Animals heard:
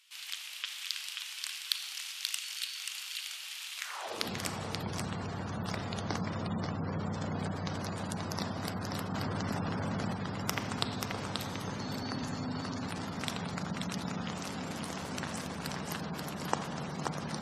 Black-throated Green Warbler